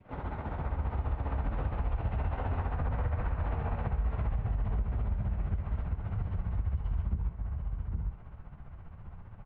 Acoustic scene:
residential area